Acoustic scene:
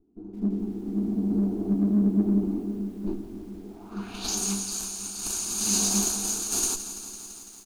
restroom